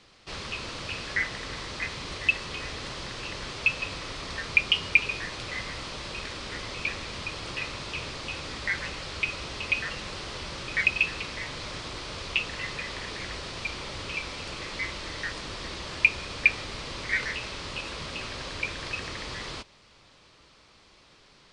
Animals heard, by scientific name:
Boana bischoffi, Sphaenorhynchus surdus